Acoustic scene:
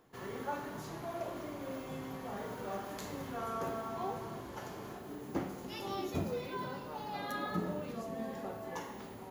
cafe